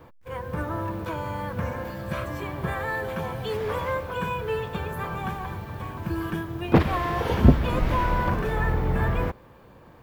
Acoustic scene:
car